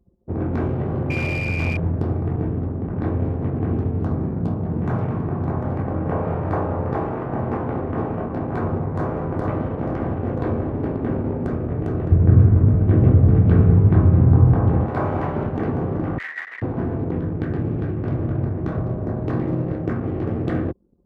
Tapping on a metal statue 01 FX GRM
Recorded on SONY PCM-D50 in Prague 8 - Palmovka.
Aleff
abstract, ambient, bronze, drum, field-recorging, fx, groovy, improvised, INA-GRM, industrial, metal, soundscape, statue, tapping